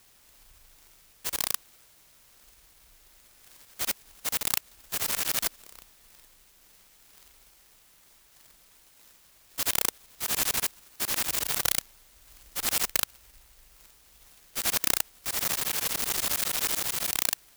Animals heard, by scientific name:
Platycleis affinis